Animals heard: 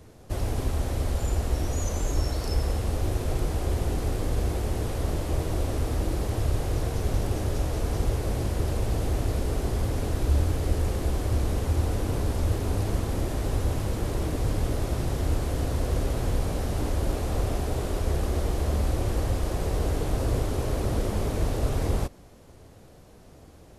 Brown Creeper